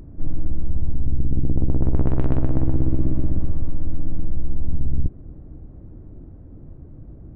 BRUNIER Lucas 2016 2017 bass
I used the vst Sylenth1 on FL Studio for this, i made a synthesizer with four differents oscillators. After i put a cutoff who cut highpass. Moreover, i put differents effects like distortion, delay, reverb or pitch.
Le bruitage est composé de 4 sons synthétiques. C’est un son cannelé continu avec une itération variée. Son timbre harmonique est terne et pesant.
Le grain parait rugueux, avec en fond un son lisse qui va et vient.
Il y’a une attaque qui revient en boucle puis les fréquences aiguës sont sinusoïdalement plus ou moins forte.
Les variations de hauteurs sont dû au calibrage, il y’a un filtrage des fréquences permettant au son de faire des variations serpentines.
ambient, bass, darkness, fear, loop, synth, tension